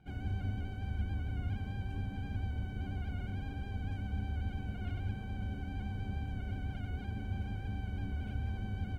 a dusty ventilation exhaust in a toilet-room.
EM172-> TC SK48.